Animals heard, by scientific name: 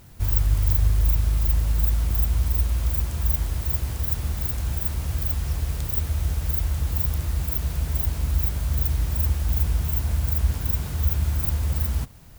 Platycleis albopunctata